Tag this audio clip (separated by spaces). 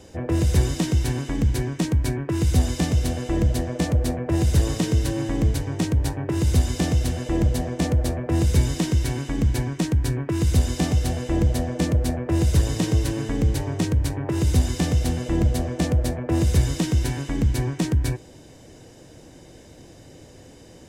background fantasy fragment game loop music suspense